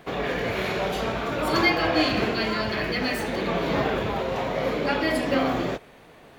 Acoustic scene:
crowded indoor